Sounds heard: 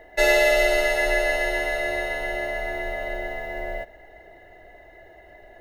crash cymbal, cymbal, percussion, musical instrument, music